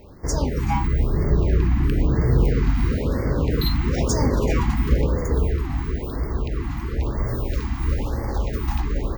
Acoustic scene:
bus